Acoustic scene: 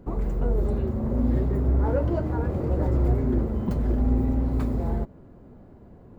bus